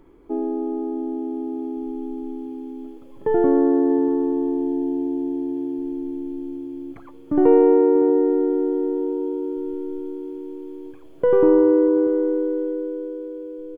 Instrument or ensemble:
electric guitar